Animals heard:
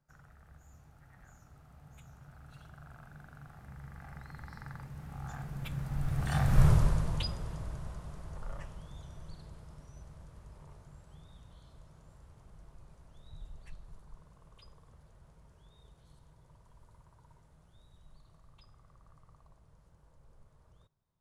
Common Grackle, Eastern Phoebe, European Starling, Red-winged Blackbird